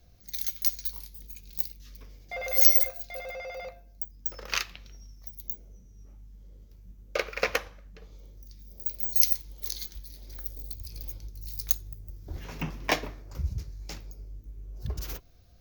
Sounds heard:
bell ringing, keychain, wardrobe drawer open close